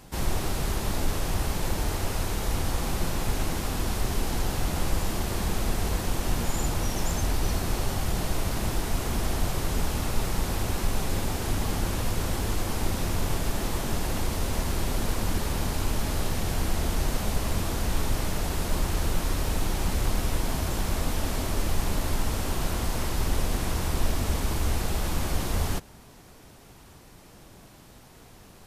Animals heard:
Black-throated Green Warbler, Brown Creeper